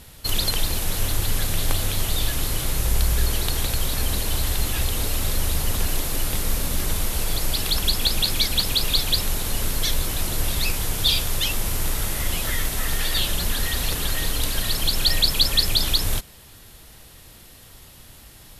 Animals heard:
Erckel's Francolin, Hawaii Amakihi